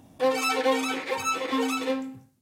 Orchestra Warming Up a little bit
orchestra, classic, strings, ensemble, orchestral